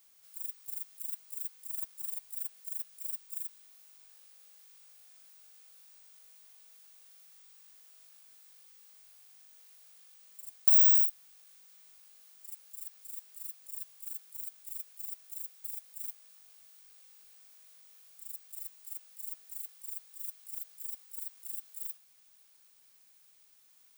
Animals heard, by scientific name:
Broughtonia domogledi